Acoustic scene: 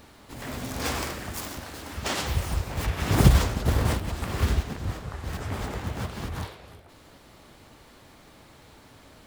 elevator